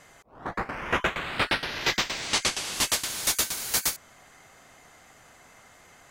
Snappy Noise Riser
effect, fx, riser, rising, sound-effect, sweep, sweeper, sweeping